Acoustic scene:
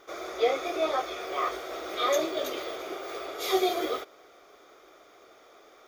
bus